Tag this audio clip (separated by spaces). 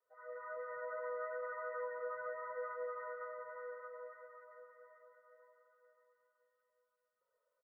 synth Music-Based-on-Final-Fantasy Sample